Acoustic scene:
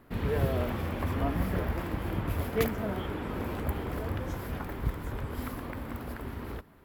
residential area